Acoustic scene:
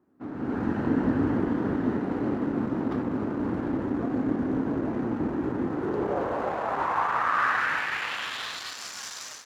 street